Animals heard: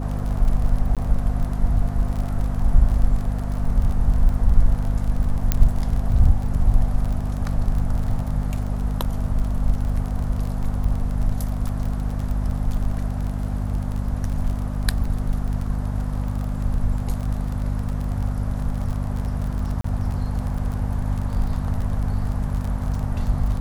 Eastern Phoebe